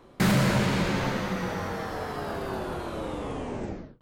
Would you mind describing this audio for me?
Shutting down a big computer. A compressed door bang and sliding pitch shift over sped up computer noise.
shut-down, power, switch, shut-off, down, energy, off, shutdown, powerdown